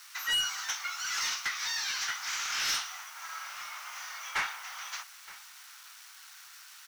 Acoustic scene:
bus